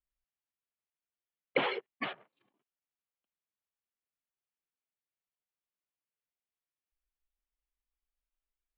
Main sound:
cough